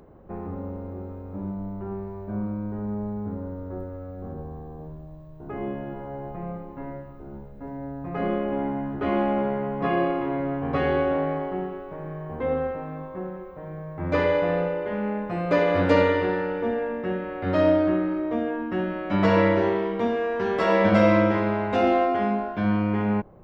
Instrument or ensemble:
solo piano